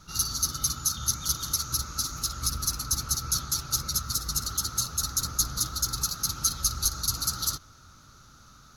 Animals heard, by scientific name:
Magicicada septendecula